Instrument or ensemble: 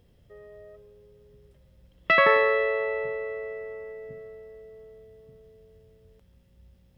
electric guitar